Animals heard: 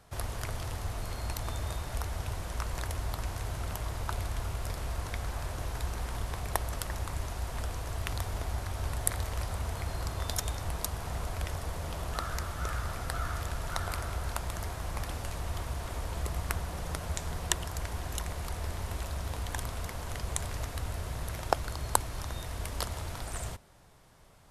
American Crow, Black-capped Chickadee